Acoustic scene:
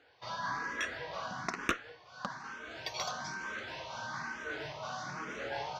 crowded indoor